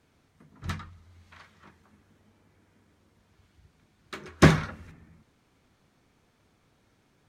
Sonido de una puerta al abrirse y cerrarse es una puerta de madera con un lijero blindaje.El entorno era un pasillo pequeño.Grabado con el movil .